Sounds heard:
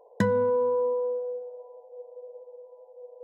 acoustic guitar, guitar, plucked string instrument, musical instrument, music